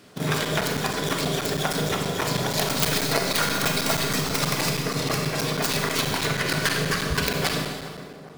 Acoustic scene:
restroom